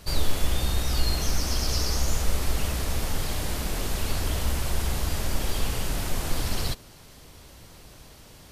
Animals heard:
Black-throated Blue Warbler, Eastern Wood pewee, Pine Warbler, Red-eyed Vireo